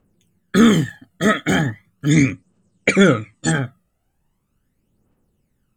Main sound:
throat clearing